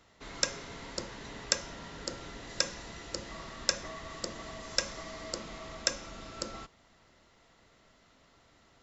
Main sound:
valve